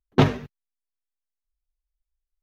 51-caida hojas
fall, paper, toon